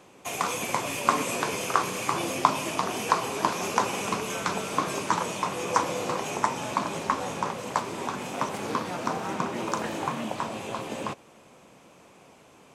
horse-drawn carriage (with bells) passes by, voices
ambiance, city, field-recording, horse-bells, seville, south-spain